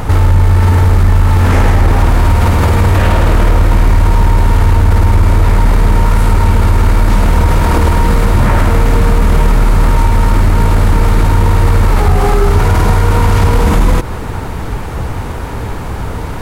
110815-loading pumpen in hamburg
15.08.2011: sixteenth day of ethnographic research about truck drivers culture. Germany, Hamburg. Loading huge pump closed in a wooden box. Sounds made by forklift.